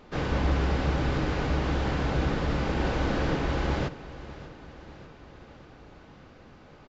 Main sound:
fan